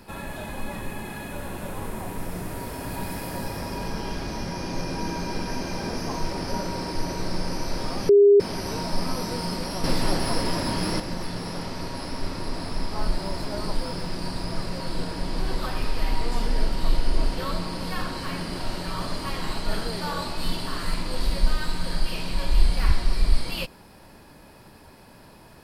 Bullet train arriving at station
Bullet train arriving at Cangzhou station late at night. Recording stops soon after arrival as I had to get on.
bullet-train, china, Cangzhou